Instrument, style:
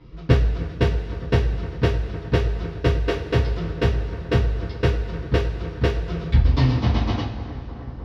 drum kit, jazz